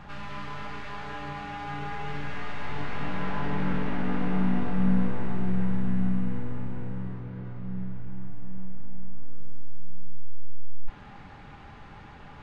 archi soundscape space2
Instances of Surge (synth), Rayspace (reverb), and Dronebox (Resonant delay)
Sounds good for scary scenes in outer-space.
space, ambient, ambiant, evil, soundscape, outer-space, ambience